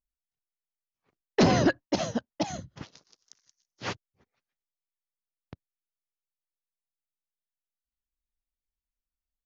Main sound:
cough